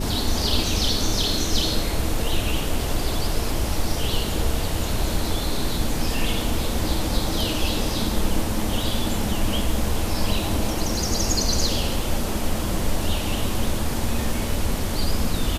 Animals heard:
Black-throated Blue Warbler, Chestnut-sided Warbler, Eastern Wood pewee, Ovenbird, Red-eyed Vireo, Wood Thrush